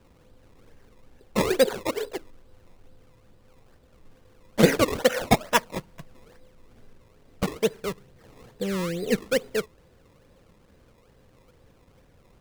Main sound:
cough